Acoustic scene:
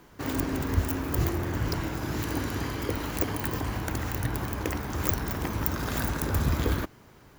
street